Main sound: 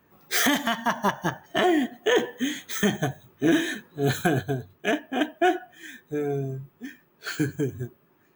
laughter